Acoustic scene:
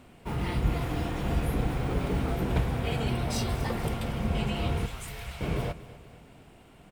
subway